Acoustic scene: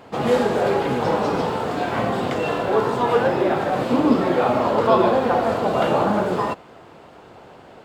crowded indoor